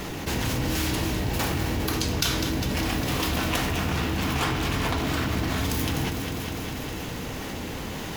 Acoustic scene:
restroom